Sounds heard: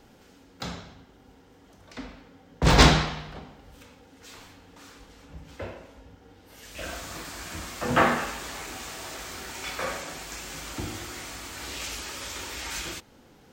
door open close, footsteps